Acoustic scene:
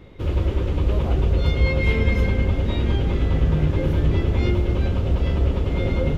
bus